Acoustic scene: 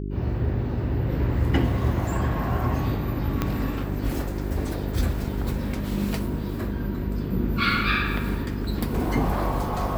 elevator